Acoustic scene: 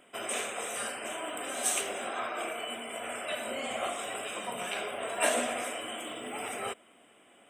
subway station